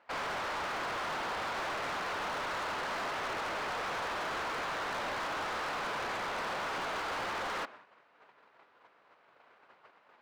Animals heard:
Black-throated Blue Warbler, Black-throated Green Warbler